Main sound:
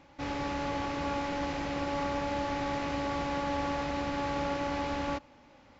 fan